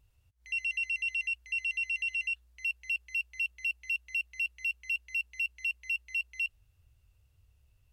The beep tones my old pager makes when it is turned on. There are a couple 'boot up' beeps followed by the 'low battery' warning beeps. I needed some of this sound to use in a theatrical production [ A New Brain ]. I recorded it on my laptop computer using a cheep condenser mic and Audacity.
beeps, electronic, pager, beeper, beep